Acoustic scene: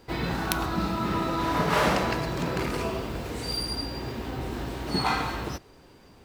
cafe